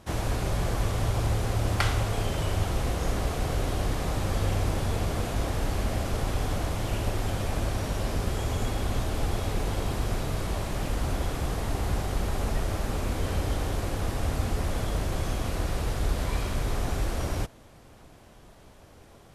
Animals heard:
Blue Jay, Song Sparrow